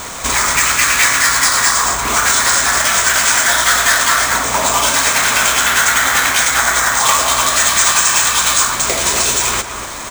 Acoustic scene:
restroom